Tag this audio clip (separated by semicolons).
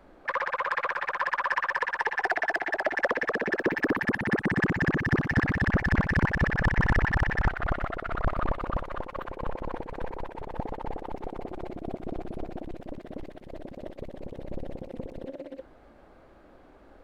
analog; electronic; synth; noise